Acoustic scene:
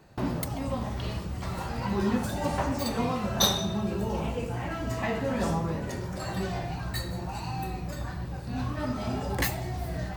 restaurant